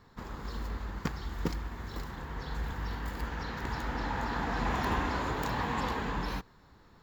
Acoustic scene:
street